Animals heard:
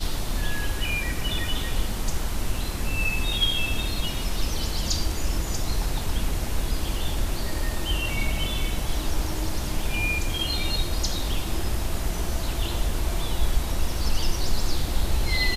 Chestnut-sided Warbler, Hermit Thrush, Ovenbird, Red-eyed Vireo